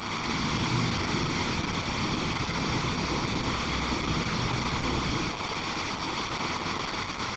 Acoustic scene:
subway